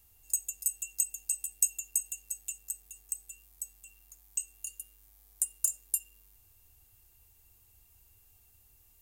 TAI cep melodi 000 HQ
This is a melody for my mobile. I want my cellphone rings but not disturbs anyone. If I don't hear the tea spoon noise, the break time bell of the facility rings.
alarm, mobile, non-disturbing, spoon, phone, reverb, melody, tea, bell